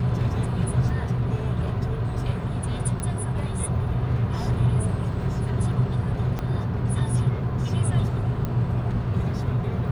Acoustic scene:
car